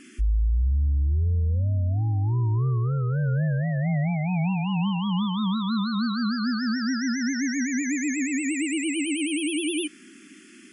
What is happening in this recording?
Generated with Cool Edit 96. Sounds like a UFO taking off.